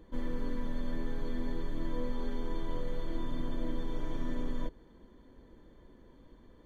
AMBIENT LIVE PLAY
ambient, pad, soundscape